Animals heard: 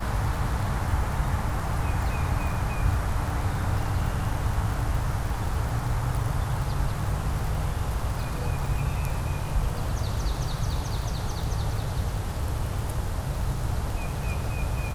Swamp Sparrow, Tufted Titmouse